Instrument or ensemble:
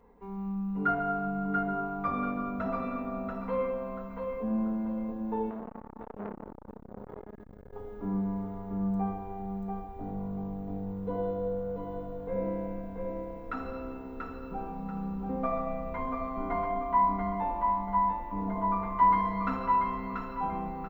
solo piano